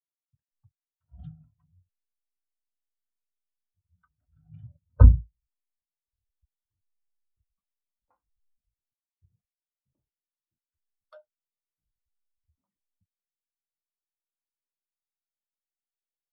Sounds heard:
footsteps, light switch, wardrobe drawer open close